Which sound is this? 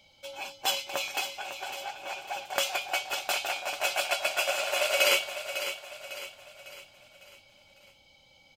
Small metal lid spins around on floor. Every crash of junk needs this at the end. Recorded with ECM-99 to Extigy sound card. Needed some elements for a guy crashing into some junk. Accidentally had phonograph potted up on mixer - 60 cycle hum and hiss may be present. Used noise reduction to reduce some of this.